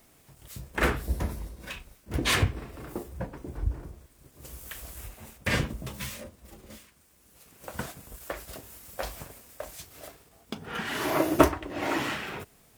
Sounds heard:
footsteps, wardrobe drawer open close